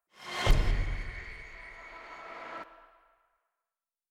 Horror Stinger Jump Scare Sound FX - created by layering various field recordings and foley sounds and processing them.
Sound Design for Horror